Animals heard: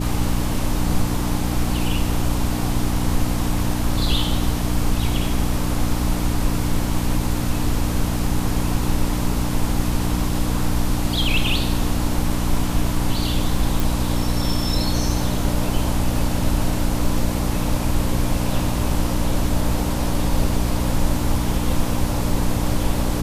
Black-throated Green Warbler, Red-eyed Vireo